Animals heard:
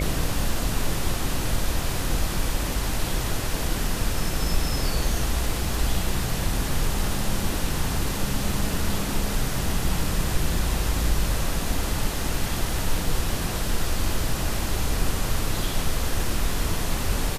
Black-throated Green Warbler, Yellow-bellied Flycatcher